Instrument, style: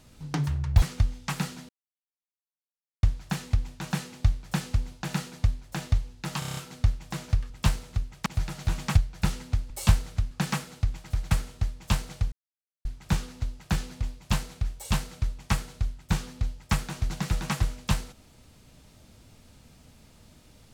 drum kit, rock